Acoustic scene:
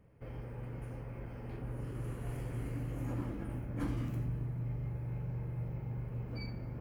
elevator